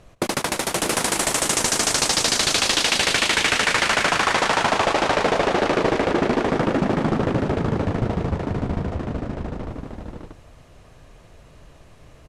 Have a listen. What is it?
Sub 37 PercSpiral
One of the fun moments in adjusting LFO, amounts and such on Baby Moogy 37
Analog, Electronic, Percussive, Crunchy, Raw